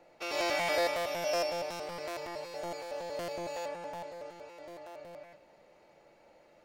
Digital error in music transmission
Digital clock error through S/PDIF port of M-Audio 1814 sound card. Very common.
Error, Failure, Digital, Fail, Interruption, Bug, Loss, SPDIF